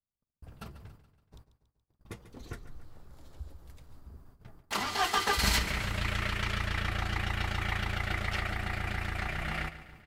an old diesel Car starts, slow approach an stop
Recorded by Sennheiser MKH416 on Zoom F8